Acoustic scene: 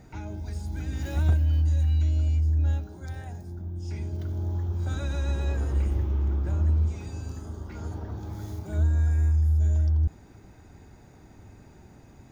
car